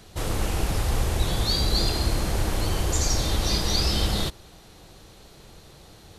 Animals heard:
American Goldfinch, Black-capped Chickadee, Eastern Wood-Pewee